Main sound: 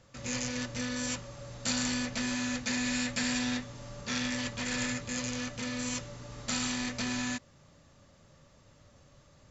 slide rail